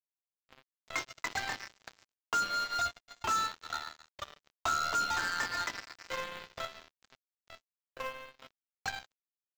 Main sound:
piano